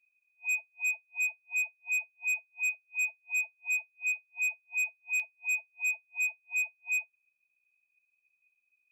CASSOU Chloe 2018 bombe sec
On Audacity, I created a new audio station with a duration of 7 seconds .. With the Wahwah effect and some adjustments the audio track has become sinus that is to say it is composed of low and high. The sound is reminiscent of a bomb timer that is ready to explode. Fades in opening and closing can feel the stressful atmosphere created by the effect. In the end, one wonders what will happen ... .. A net stop allows to return to reality.
bombe, clock, echo